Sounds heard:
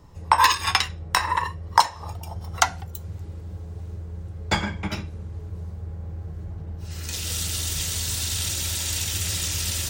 cutlery dishes, running water